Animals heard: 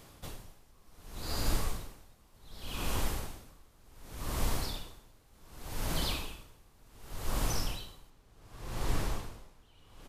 Eastern Chipmunk, Red-eyed Vireo